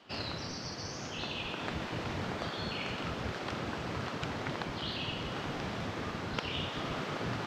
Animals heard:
Black-throated Blue Warbler, Red-eyed Vireo